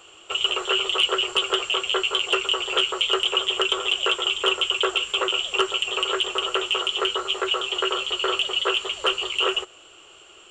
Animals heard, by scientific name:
Boana faber, Elachistocleis bicolor, Physalaemus cuvieri, Sphaenorhynchus surdus